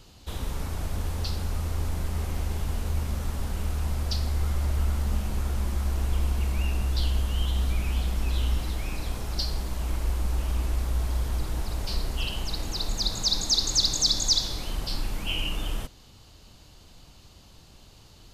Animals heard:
Ovenbird, Scarlet Tanager